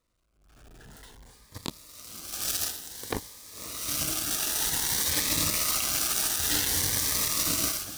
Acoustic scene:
kitchen